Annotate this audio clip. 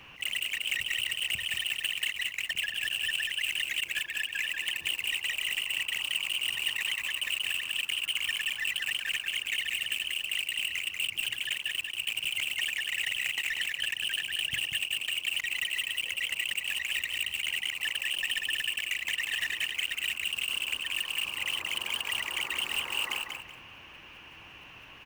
frogs in the ditch along Jonkershoek Road, Stellenbosch, Western Cape